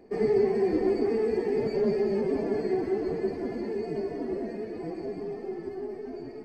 How else are going to warn your characters about their imminent abduction?
alien-sound-effects, Film, Ambiance, Artificial, Alien, Space